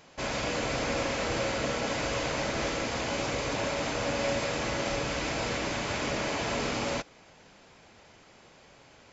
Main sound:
fan